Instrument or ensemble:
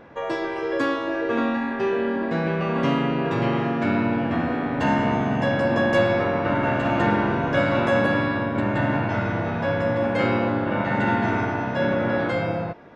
solo piano